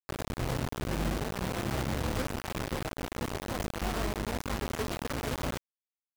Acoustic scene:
bus